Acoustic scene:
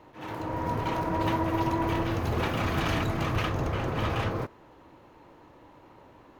bus